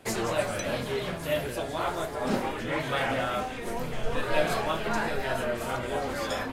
Taken at about 4pm on a Saturday at a popular Mexican restaurant on Palm Canyon Drive in Palm Springs, CA. I used a Tascam DR-07MK2 recorder.